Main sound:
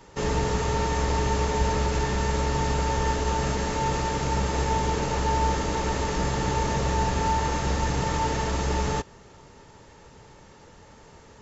fan